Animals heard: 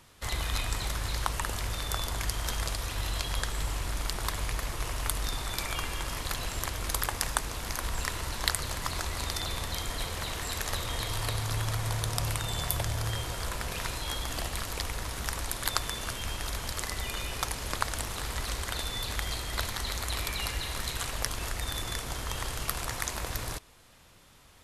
Black-capped Chickadee, Northern Cardinal, Wood Thrush